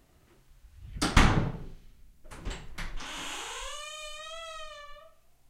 Door Open and Close 2
Door opening and closing, 3 mics: 3000B, SM57, SM58
door, slam